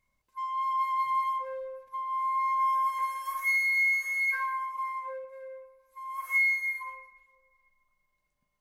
Flute Play C - 09
Recording of a Flute improvising with the note C